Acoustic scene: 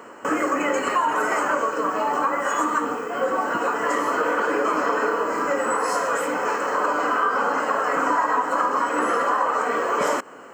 cafe